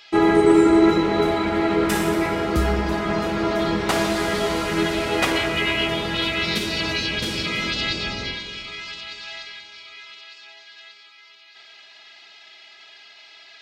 As an internship at the Utrecht School of the Arts, Adaptive Sound and Music for Games was investigated. For the use of adaptable non-linear music for games a toolkit was developed to administrate metadata of audio-fragments. In this metadata information was stored regarding some states (for example 'suspense', or 'relaxed' etc.) and possible successors.
The exit-time (go to next audio-file) is at 10666 ms